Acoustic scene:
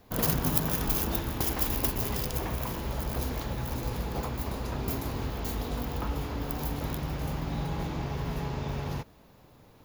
elevator